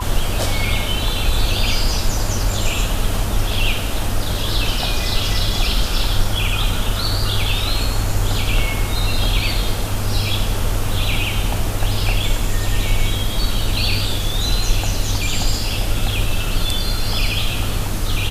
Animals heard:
Black-throated Blue Warbler, Blackburnian Warbler, Eastern Wood pewee, Hermit Thrush, Ovenbird, Red-eyed Vireo